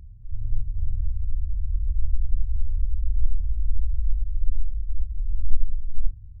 Low bassy rumble
A low bass rumble I made in Audacity